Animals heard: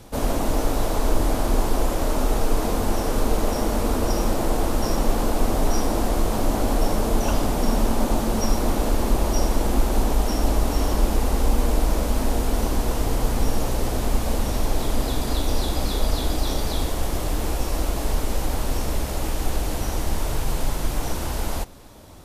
Ovenbird